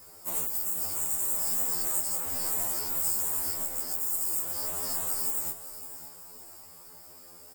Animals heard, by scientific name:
Pseudochorthippus parallelus